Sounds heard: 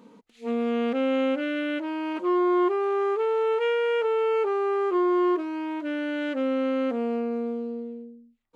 wind instrument and woodwind instrument, musical instrument, music